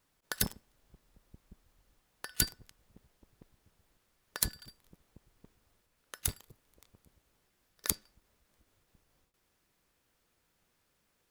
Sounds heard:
fire